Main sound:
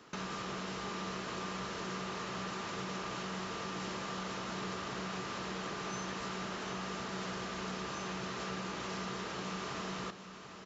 pump